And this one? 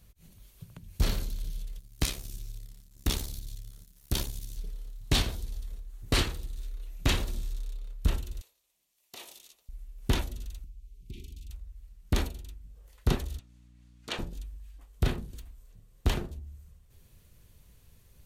Made this sound only using my hands to bang the downstairs window at a bookstore called Nerman's Books and Collectibles on Osborne Street.